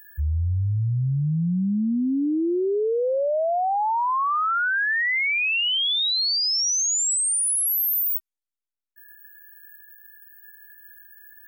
One Sweep from the lower end of the frequency band to the higher. Be Careful, very loud in the upper area!